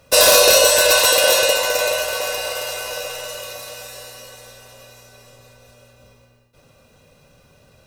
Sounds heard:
hi-hat, cymbal, percussion, musical instrument, music